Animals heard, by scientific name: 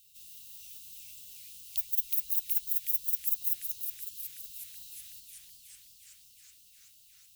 Sepiana sepium